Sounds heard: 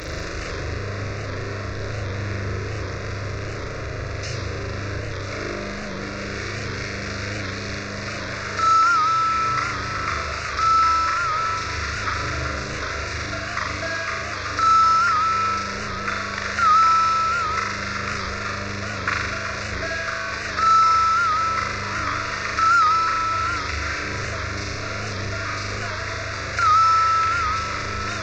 coffee machine, keyboard typing, phone ringing